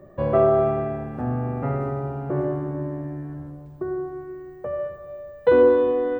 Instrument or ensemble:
solo piano